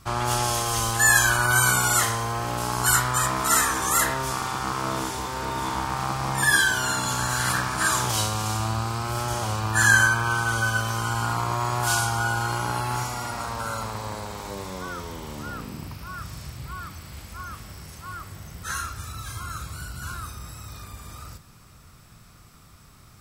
Japan Kashiwa Friend-LeafWhistle Lawnmower
A lawn mower in the Chiba, Japan countryside. And my friend making strange noises by blowing on a leaf.
bird, birdcall, birds, birdsound, Chiba, country, countryside, field, field-recording, Japan, Kashiwa, lawnmover, leafwhistle, nature, outdoors, outside, rural, village, ville